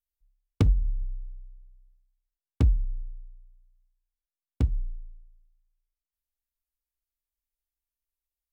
Four variations of the kick drum, high to low intensity.
bass-drum, bassdrum, kick, kick-drum